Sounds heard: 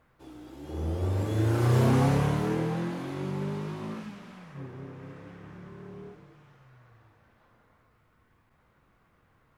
accelerating and revving and vroom, engine